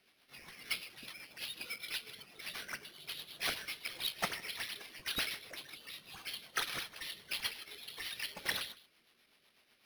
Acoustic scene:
park